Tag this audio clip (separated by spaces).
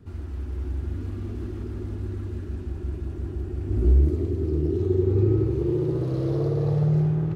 mkh60 car GT500 starting engine passing-by mustang stopping fast drive